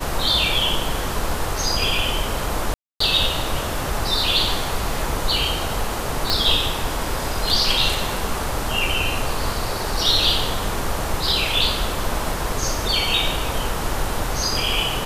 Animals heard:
Black-throated Blue Warbler, Red-eyed Vireo